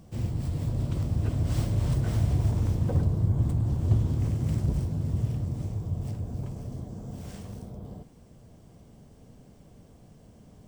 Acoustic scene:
car